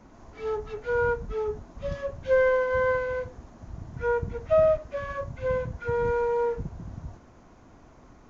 Played on indian bamboo flute (transverse)
jingle, bamboo-flute, flute, birthday, bday